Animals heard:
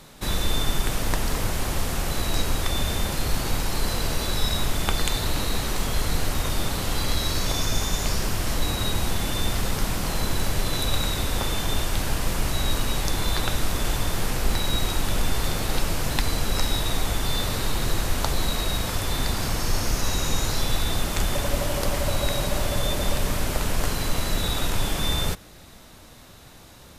Black-capped Chickadee, Northern Parula, Pileated Woodpecker, Winter Wren